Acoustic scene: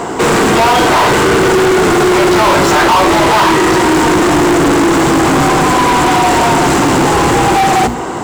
subway